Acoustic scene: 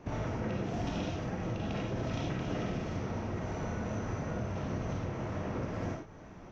bus